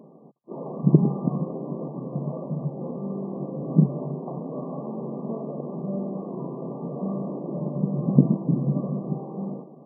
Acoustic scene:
residential area